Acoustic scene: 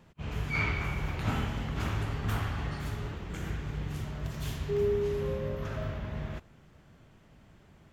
elevator